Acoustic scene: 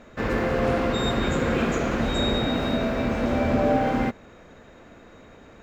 subway station